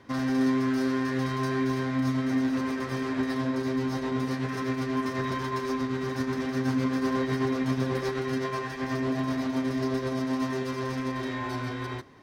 Drone Synth Dark Dramatic Atmo Background Cinematic
Horror, Amb, Environment, Spooky, Ambient, Fantasy, Scary, Ambiance, Dark, Thriller, Drone, Sound, Dramatic, Film, Strange, Synth, Background, Sci-Fi, Atmosphere, Atmo, Sound-Design, Action, Cinematic, Ambience, Movie, Creepy